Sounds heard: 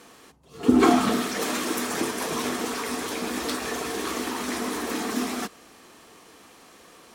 toilet flushing